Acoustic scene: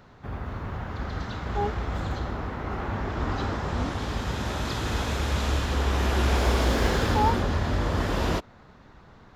street